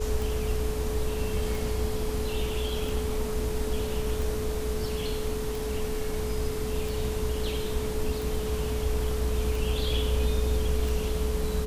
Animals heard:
Black-throated Blue Warbler, Red-eyed Vireo